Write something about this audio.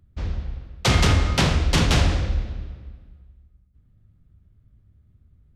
Terminator Drums 003 - (170)
Playing drums similar to the Terminator movie. BPM: 170
Film, Terminator, Loop